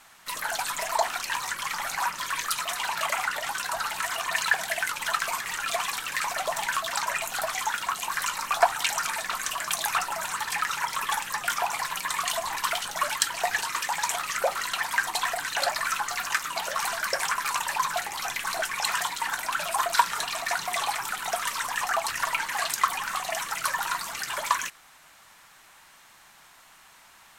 Stream Under Bridge
A loopable stereo field-recording of a stream recorded flowing under a bridge. Rode NT-4 > Fostex FR2-LE
water, brook, stereo, loop, stream, tinkle, nant, beck, river, field-recording, tarn